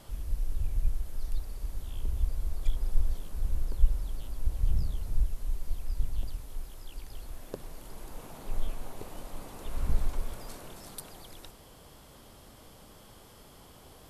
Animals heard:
Eurasian Skylark